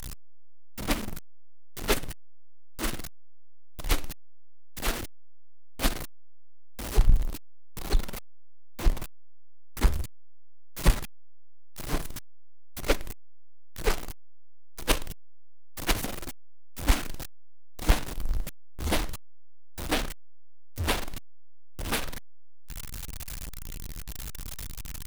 swishes with feather
I batted a feather of a crow and recorded it via computer with the microphone Samsong C01U and Ableton Live.
There are more windy swooshes and swishes with high pitched bits in them.
Sadly mono.
floth, c01u, air, swish, swosh, wind, flooth, feather, wosh, swoosh